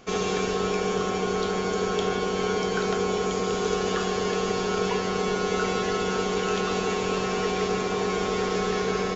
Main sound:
pump